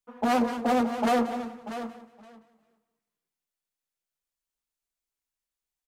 Sound of Vuvuzela